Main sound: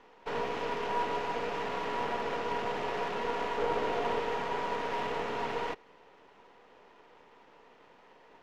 fan